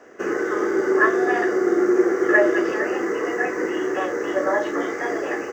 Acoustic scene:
subway